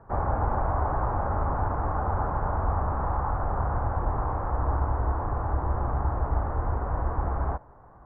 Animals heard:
Black-capped Chickadee